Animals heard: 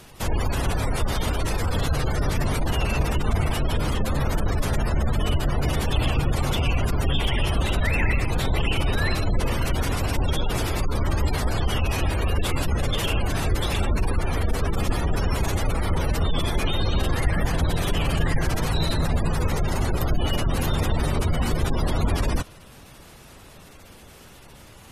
Black-headed Grosbeak, Hermit Thrush, Western Tanager